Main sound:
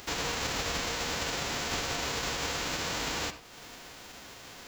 fan